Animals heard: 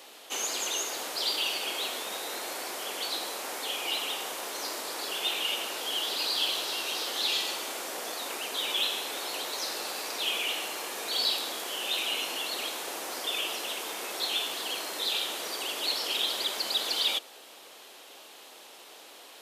Black-and-white Warbler, Eastern Wood pewee, Ovenbird, Red-eyed Vireo